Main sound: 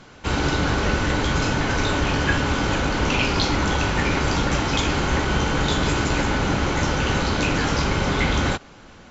pump